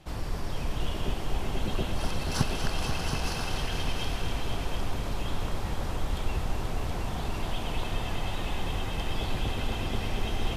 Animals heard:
Black-throated Green Warbler, Red-breasted Nuthatch, Red-eyed Vireo